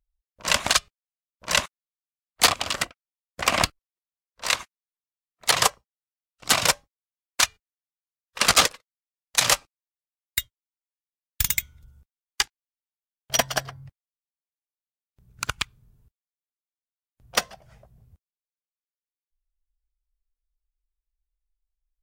Various buttons, switches and levers. I recorded just about everything I could find in my apartment.